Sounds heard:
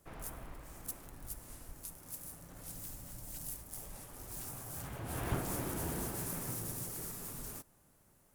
ocean, water